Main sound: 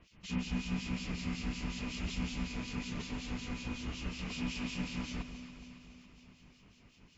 slide rail